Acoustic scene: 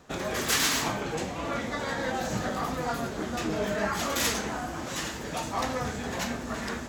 restaurant